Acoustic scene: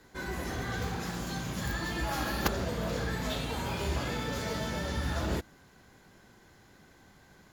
cafe